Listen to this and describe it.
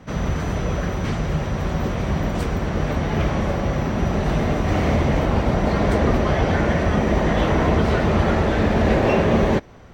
NYC Subway. A train express on northern Manhattan. 10 PM
Subway train off peak hours going Southbound on upper manhattan. Noisy car. A couple of stops. Some people chatter.